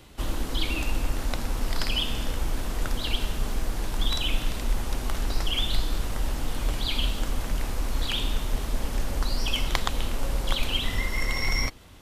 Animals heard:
Black-throated Green Warbler, Pileated Woodpecker, Red-eyed Vireo